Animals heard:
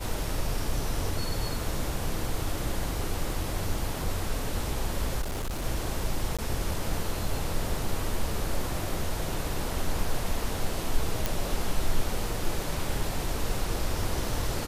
Black-throated Green Warbler